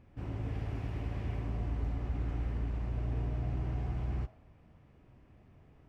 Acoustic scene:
bus